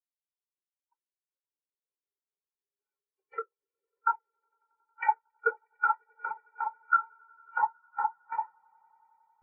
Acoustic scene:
kitchen